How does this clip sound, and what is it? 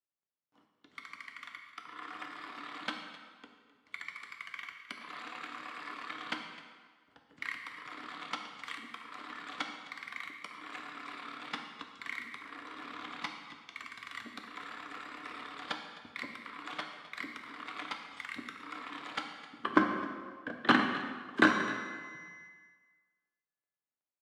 old phone
telephone, scheibe, old, hang-up, ring, appliance, dial, telefon, technica